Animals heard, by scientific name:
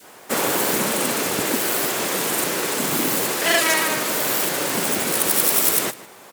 Chorthippus binotatus